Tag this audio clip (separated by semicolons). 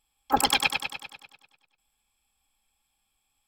sound-effect; boing